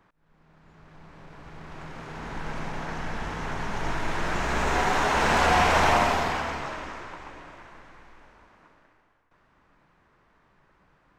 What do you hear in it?
RFX Panned Left to Right Car
The sound of a car recorded in movement. Sound captured from left to right.
Mic Production
car, driving, engine, road